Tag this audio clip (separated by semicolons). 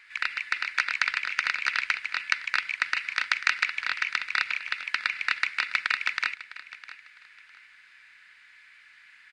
clicks; geiger-counter; radioactivity; sound-design